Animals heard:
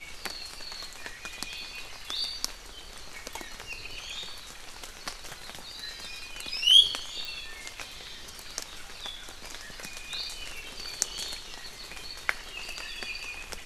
Apapane, Iiwi